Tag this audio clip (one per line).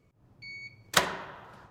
Lock
Automatic
Door
Keyfob
RFID